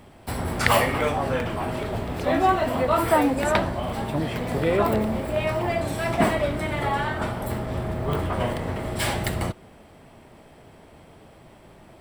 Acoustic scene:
restaurant